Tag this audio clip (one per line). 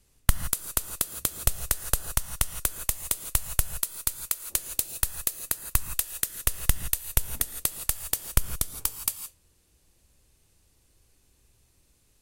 clicks
electric
kitchen